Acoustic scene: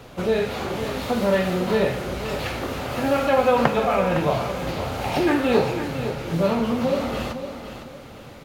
restaurant